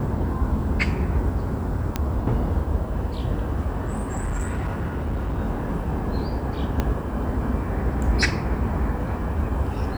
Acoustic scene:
residential area